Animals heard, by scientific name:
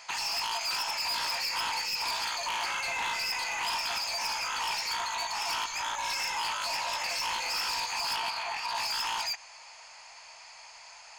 Boana raniceps, Dendropsophus minutus, Elachistocleis matogrosso, Physalaemus albonotatus, Physalaemus nattereri, Scinax fuscovarius